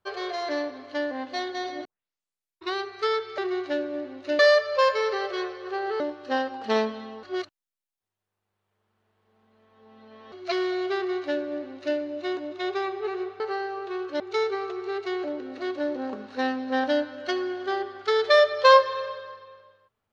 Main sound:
saxophone